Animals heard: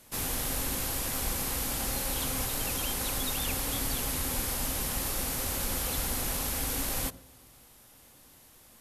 House Finch